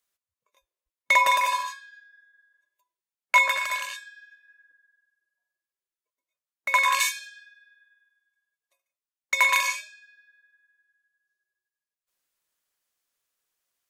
metallic object falling stone floor
Recorded with a zoom H6 with an XY stereo mike
Metallical thermos falling on a hard floor outside repeatdly.